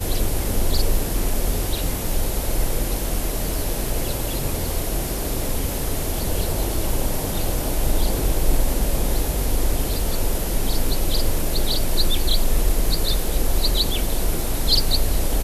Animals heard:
House Finch